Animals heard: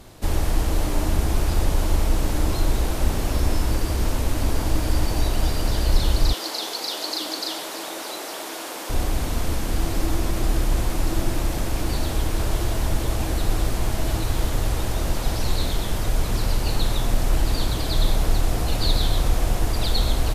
American Goldfinch, Black-throated Green Warbler, Ovenbird